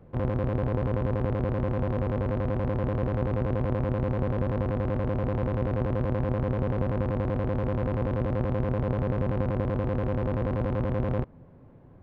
a dark cartoonish repetitive drone. Created on a Roland System100 vintage modular synth.